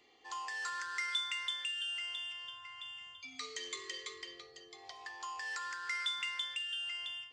A simple alarm clock that sounds like one of your phone